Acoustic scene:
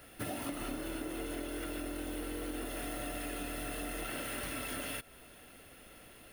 kitchen